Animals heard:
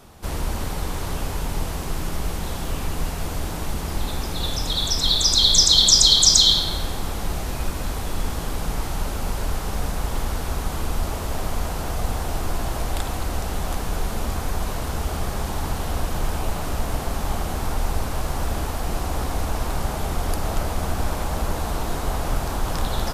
Ovenbird